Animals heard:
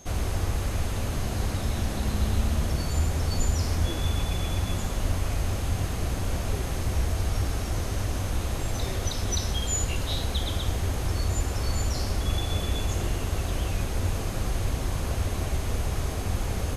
Song Sparrow